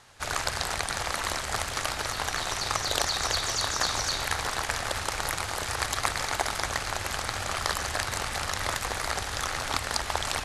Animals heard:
Ovenbird